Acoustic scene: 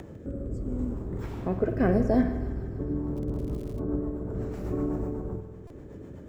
car